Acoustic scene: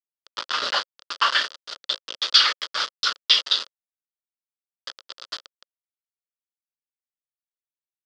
restroom